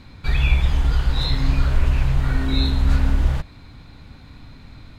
SuburbanSpringAfternoon-MS TestSetupPart2
Part 2 in a 6 part series testing different Mid-Side recording setups. All recordings in this series were done with a Sound Devices 302 field mixer to a Sound Devices 702 recorder. Mixer gain set at +60dB and fader level at +7.5dB across all mic configurations. Mixer - recorder line up was done at full scale. No low cut filtering was set on either device. Recordings matrixed to L-R stereo at the mixer stage. The differences between recordings are subtle and become more obvious through analyzers. Interesting things to look at are frequency spectrum, stereo correlation and peak and RMS levels. Recordings were done sequentially meaning one setup after the other. sample presented here were cut from the original recordings to get more or less equal soundscapes to make comparing easier. Recordings are presented here unmodified. Part 2: Mid-Side +Mid setup: Pearl MSH-10 single point MS microphone + low pass filtered DPA 4060 omni. Low pass filtering at 40hz was done before the mixer input.
field-recording, spring, birds